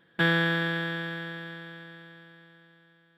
fdbck50xf49delay6ms
A 6 ms delay effect with strong feedback and applied to the sound of snapping ones fingers once.
cross, delay, echo, feedback, synthetic